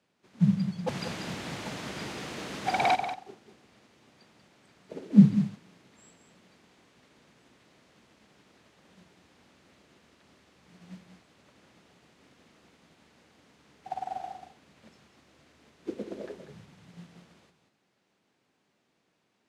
Frozen lake making sounds as it's freezing, some birds (woodpecker and something else) and a dog can be heard.